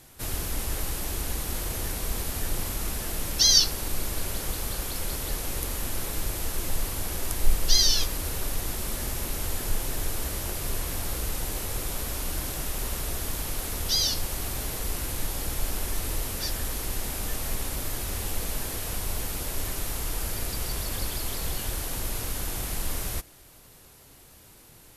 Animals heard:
Hawaii Amakihi